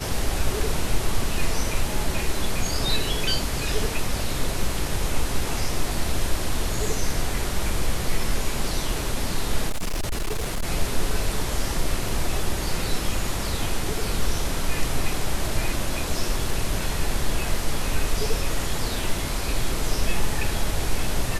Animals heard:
Andean Motmot, Orange-billed Nightingale-Thrush